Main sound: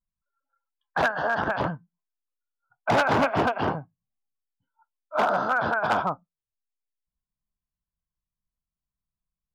throat clearing